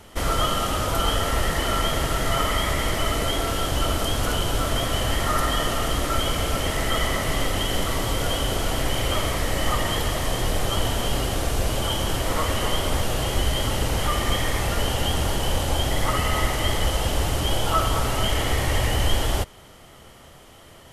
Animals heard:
Canada Goose